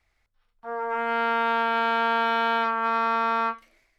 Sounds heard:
wind instrument and woodwind instrument, musical instrument, music